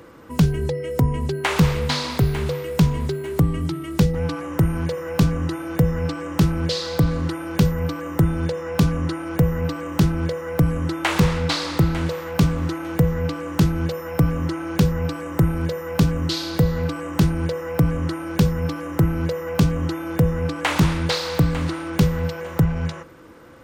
Epic intro guitar -
originalelectronic, music